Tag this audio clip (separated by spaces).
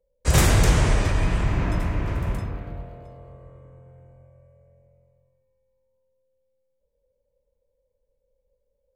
bass beat dance deep drum end-trailer epic-drum epic-sound horror kick loop movie-trailer mystic rhythm trailer trailer-end transition-beat tribal